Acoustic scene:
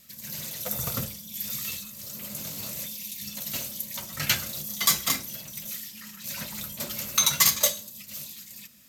kitchen